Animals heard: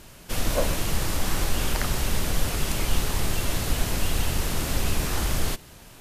Red-eyed Vireo